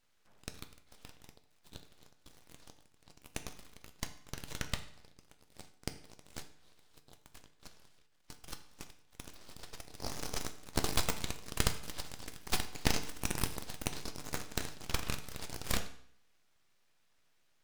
Glass crushed 1
glass pieces broken smashed
glass, smashed, broken, pieces